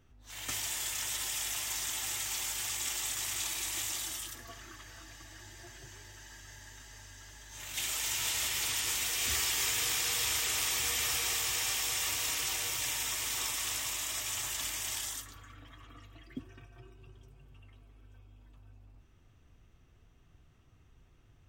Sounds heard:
running water